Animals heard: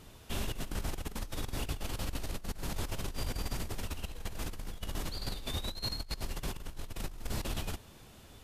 Black-throated Green Warbler, Eastern Wood pewee, Red-eyed Vireo